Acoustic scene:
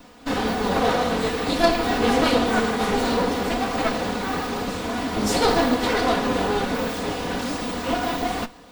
cafe